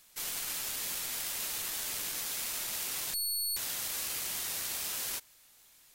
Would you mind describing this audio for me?
39 Dust DensitySweep 0 5000
This kind of noise consists of a certain number of random values per second. This number is the density. In this example there are increasingly more random values per second.The algorithm for this noise was created two years ago by myself in C++, as an immitation of noise generators in SuperCollider 2. The Frequency sweep algorithm didn't actually succeed that well.
density, digital, dust, noise